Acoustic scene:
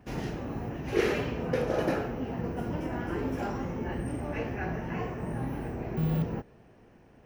cafe